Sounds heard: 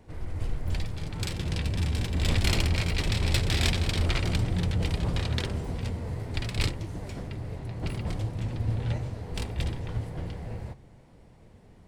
vehicle